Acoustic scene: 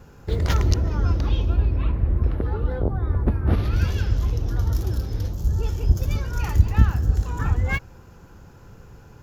residential area